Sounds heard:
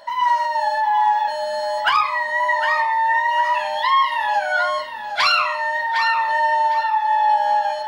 alarm, dog, domestic animals and pets, animal